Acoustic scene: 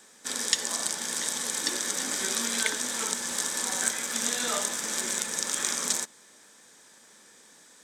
restaurant